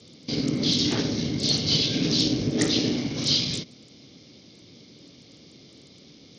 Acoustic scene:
park